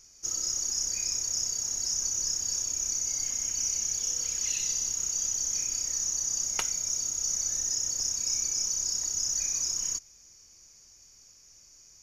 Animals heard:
Black-faced Antthrush, Buff-breasted Wren, Gray-cowled Wood-Rail, Gray-fronted Dove, Hauxwell's Thrush